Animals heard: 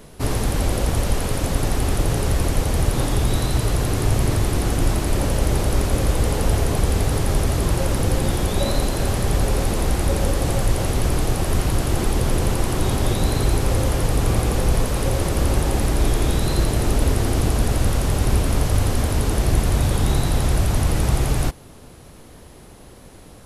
Eastern Wood-Pewee